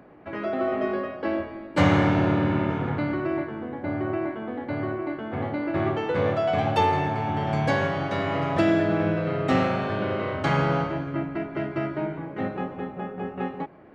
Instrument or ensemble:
solo piano